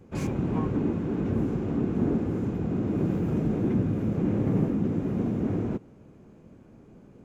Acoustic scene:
subway